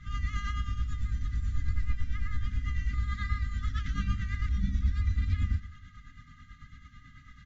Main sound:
mosquito